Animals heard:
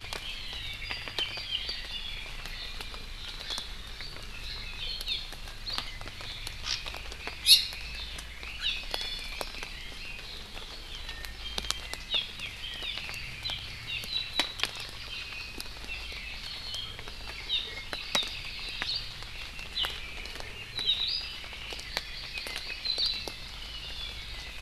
Apapane, Hawaii Amakihi, Iiwi, Red-billed Leiothrix